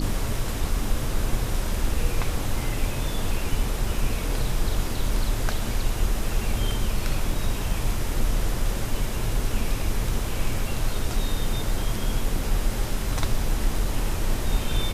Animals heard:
American Robin, Black-capped Chickadee, Hermit Thrush, Ovenbird